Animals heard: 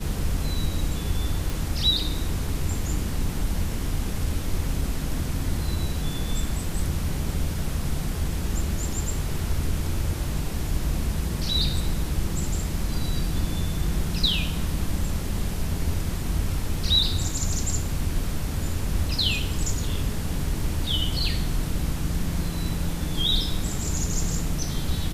Black-capped Chickadee, Blue-headed Vireo